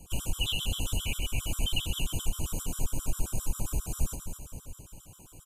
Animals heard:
Scarlet Tanager